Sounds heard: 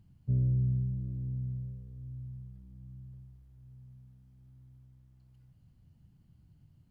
bowed string instrument, musical instrument, music